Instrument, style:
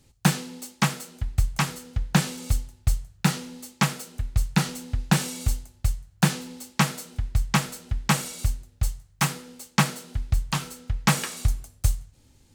drum kit, funk